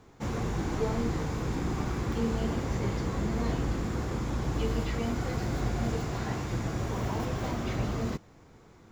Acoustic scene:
subway